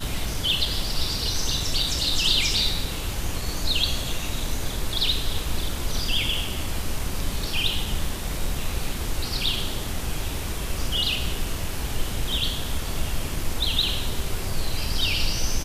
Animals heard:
Black-throated Blue Warbler, Eastern Wood pewee, Ovenbird, Red-eyed Vireo